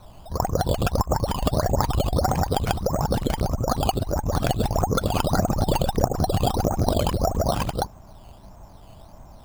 16-1 Gargle close
Gargle in mouth
bathroom, CZ, Czech, gargle, mouth, Panska, water